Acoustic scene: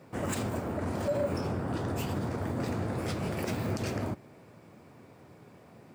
residential area